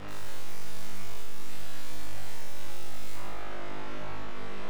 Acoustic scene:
elevator